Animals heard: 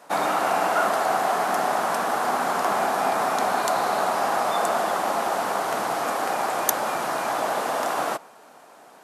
American Crow